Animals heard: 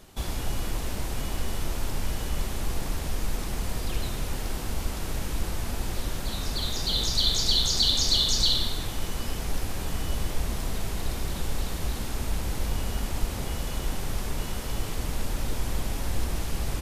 Blue-headed Vireo, Ovenbird, Red-breasted Nuthatch